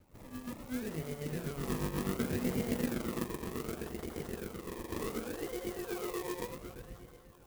MICHEL Elisa 2017 2018 Creaking
I recorded a creaking door, reduced the noise and slowed it down.
Ce son est continu et varié (V). Il est nodal, le timbre est terne, très grave. Le grain est rugueux, l’attaque n’est pas violente. Les hauteurs de ce son sont glissantes (variation serpentine). Le profil de masse est calibré, tout étant à la même hauteur.
scaring, monster, door-creaking, creaking